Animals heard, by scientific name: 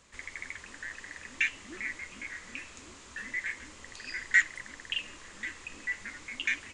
Boana bischoffi, Dendropsophus minutus, Leptodactylus latrans, Sphaenorhynchus surdus